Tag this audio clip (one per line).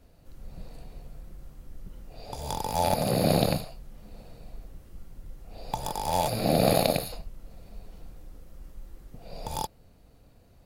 Sleep
Snoring
Noise